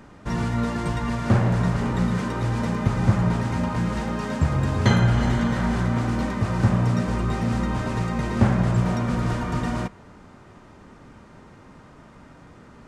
A jingle that could be used to indicate the start of a news program in any decent tv channel.